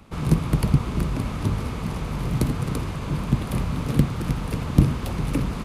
Evaporator tank in a chemical Plant
The liquid product hits against the inner walls of the evaporator tank. There are about 21,000 cubic meters per hour! Recorded with a H4n and wind filter
evaporator, h4n